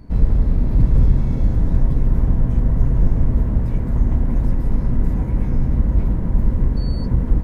Bangkok Taxi Ride
Random recording of riding in a taxi in Bangkok.
bangkok, city, thailand